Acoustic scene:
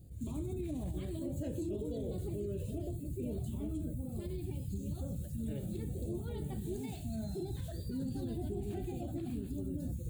park